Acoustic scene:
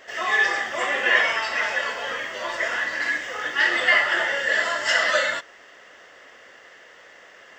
crowded indoor